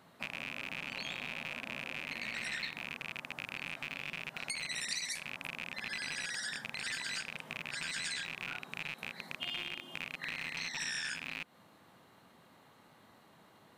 Feeding Frenzy
A couple of Rainbow Lorikeet Parrots chirping happily over food (black sunflower seeds). Neutral Bay, Sydney, New South Wales, Australia, 17/04/2017, 16:57.
Australian, Seeds, Chirping, Lorikeet, Frenzy, Chirp, Parrot, Seed, Sunflower-Seeds, Lorikeets, Winged, Tweet, Parrots, Eating, Rainbow, Birds, Bird, Tweeting, Food, Rainbow-Lorikeet, Australia, Wings